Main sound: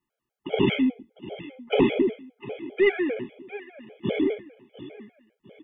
throat clearing